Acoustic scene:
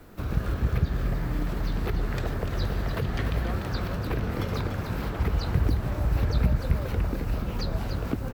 park